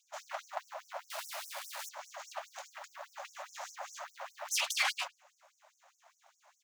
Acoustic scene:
car